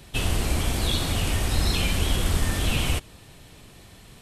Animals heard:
Red-eyed Vireo